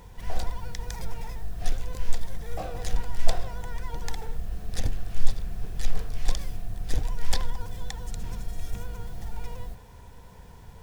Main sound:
mosquito